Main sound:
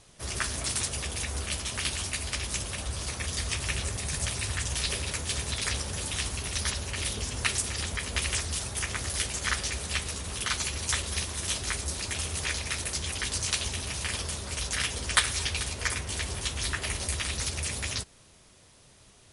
rain